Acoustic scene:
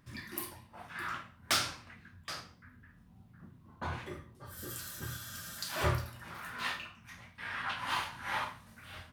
restroom